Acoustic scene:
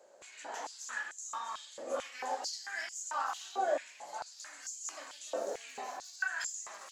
crowded indoor